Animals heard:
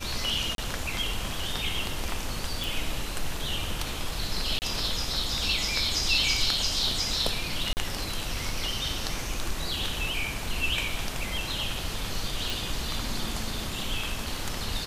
American Robin, Black-throated Blue Warbler, Ovenbird, Red-eyed Vireo